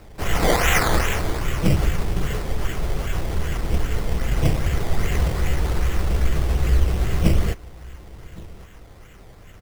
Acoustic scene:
car